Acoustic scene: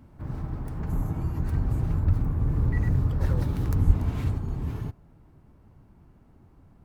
car